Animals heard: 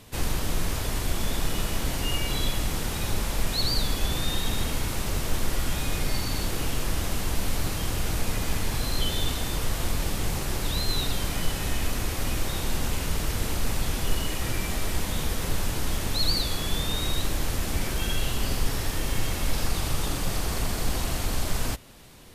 Eastern Wood pewee, Red Squirrel, Wood Thrush